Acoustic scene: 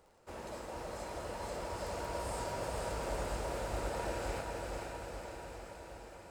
street